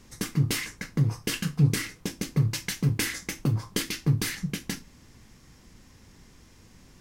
Loop 2 12 boom&pop (90bpm)
I recorded myself beatboxing with my Zoom H1 in my bathroom (for extra bass)
This is a beat at 90bpm with plenty of boom and pop.
boomy, pop, loop, Dare-19, rhythm, rhythmic, 90bpm